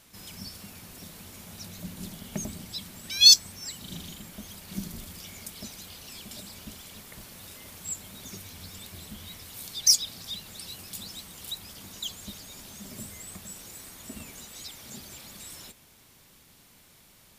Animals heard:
Gray-backed Camaroptera, Rattling Cisticola